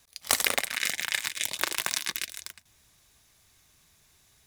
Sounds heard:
crackle, crushing